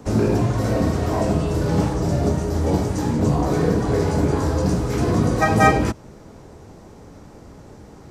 120909-1049-FG-TdS-Kleinmesse
Recordings of a fairground in a small town in Germany, starting the day's business.
Wide angle shot of the fairground, somewhat later. All the rides are working, some early customers are milling around, you can hear German "Schlager"-music playing and a spooky voice beckoning people to the haunted house ride.
Recorded with a Zoom H2, mics set at 90° dispersion.